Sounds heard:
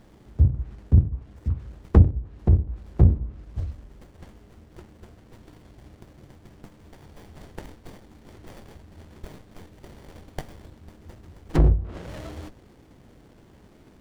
door open close, footsteps, keyboard typing, keychain